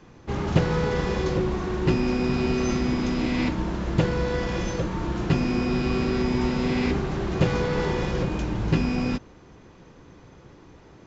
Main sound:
slide rail